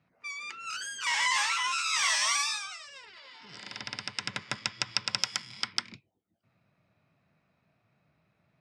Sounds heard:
squeak, door, domestic sounds and home sounds